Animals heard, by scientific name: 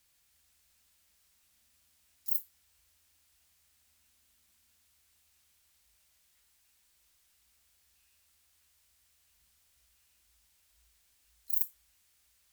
Platycleis albopunctata